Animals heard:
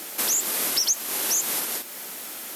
White-crowned Sparrow